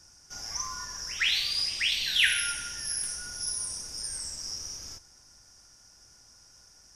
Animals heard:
Dusky-throated Antshrike, Screaming Piha, White-throated Toucan